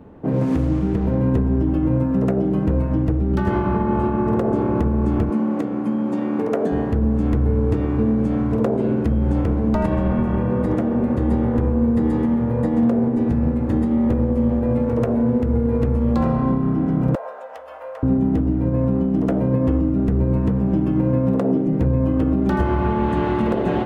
Thriller Documentary Pack #1
In fact, this record I added is not a carefully watched record. It's an arrangement I made overnight. I did, though, because I thought the lovers would come out. It's a little nervous. Maybe a mysterious event can be used in a documentary or presentation. If you want to improve it I can make some effects and editing. Bon Appetit :)